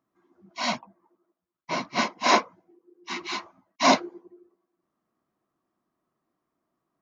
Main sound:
sniff